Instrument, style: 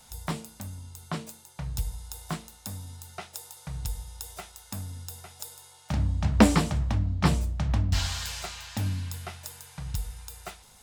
drum kit, latin